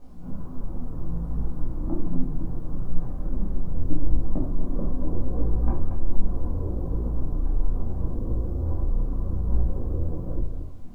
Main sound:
cat meow